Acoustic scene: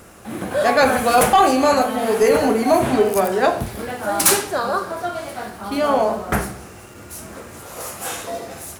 crowded indoor